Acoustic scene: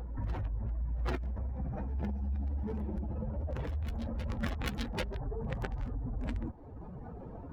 residential area